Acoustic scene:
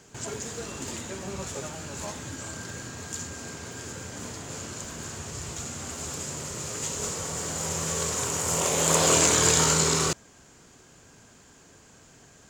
residential area